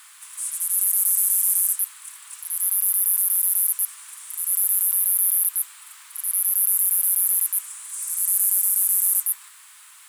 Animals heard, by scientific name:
Myopsalta mackinlayi